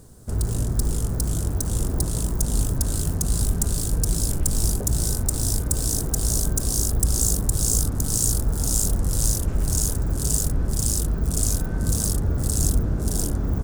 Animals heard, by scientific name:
Chorthippus mollis